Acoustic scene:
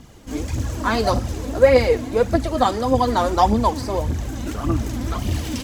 crowded indoor